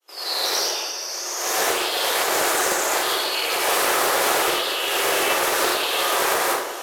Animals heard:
Black-throated Blue Warbler, Blackburnian Warbler, Red-breasted Nuthatch, Red-eyed Vireo